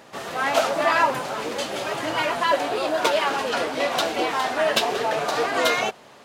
Thailand Bangkok, Chatuchak market busy pad thai stand small tent outside voices and cooking in wok
Bangkok, pad, field-recording, stand, Thailand, busy, thai, Chatuchak, market